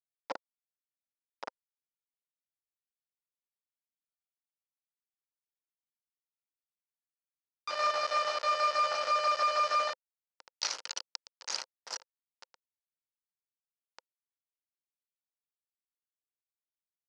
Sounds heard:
bell ringing, footsteps, keychain